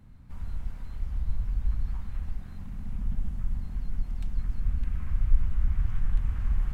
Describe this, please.
A recording of a road that is some meters from our house. Some cars and a motorbike is passing by.
motorbike, road, traffic, way